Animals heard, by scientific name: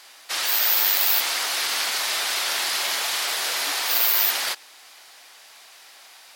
Roeseliana roeselii